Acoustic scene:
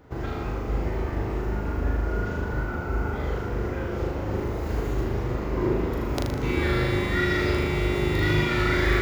residential area